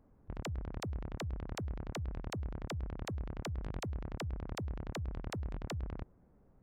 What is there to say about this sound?
DARK kick and bass 160BPM
psytrance kick and bass 160bpm
trance, psy-trance, goatrance, psykick